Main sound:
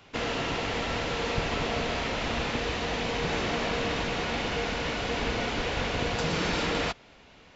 fan